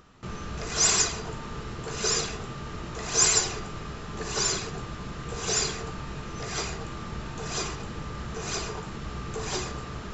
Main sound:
slide rail